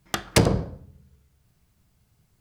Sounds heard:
slam, door, domestic sounds and home sounds